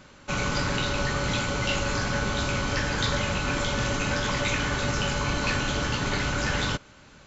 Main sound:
pump